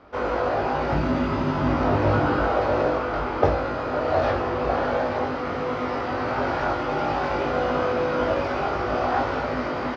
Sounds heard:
vacuum cleaner